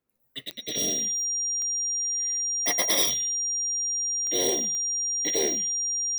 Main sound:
throat clearing